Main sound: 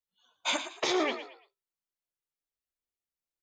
throat clearing